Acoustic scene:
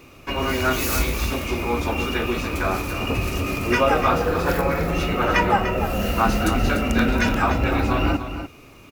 subway